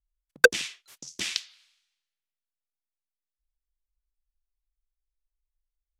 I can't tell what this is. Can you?
weird 7 loop180
A weird glitchy, bleepy loop, made on FL studio.